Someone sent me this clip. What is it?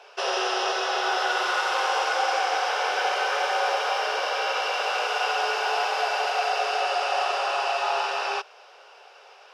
ambinet hell
ambient, anxious, background-sound, creepy, drama, haunted, hell, spooky, terrifying, terror